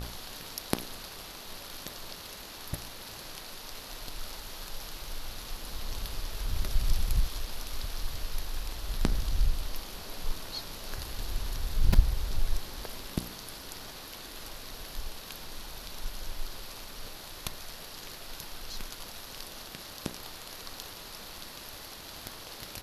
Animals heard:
Hawaii Amakihi